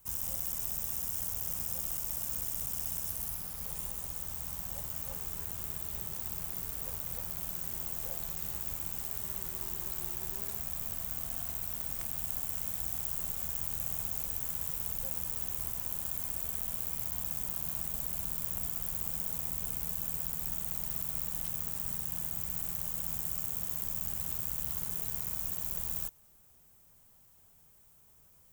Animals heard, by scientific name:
Conocephalus dorsalis